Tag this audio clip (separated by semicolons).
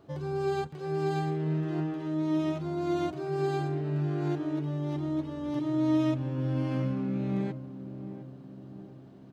loops; loop; improvised; classical; iceland; 100bpm; gudmundsson; instrumental; music; larus; loopable